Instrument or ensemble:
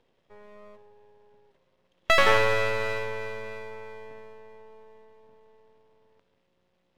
electric guitar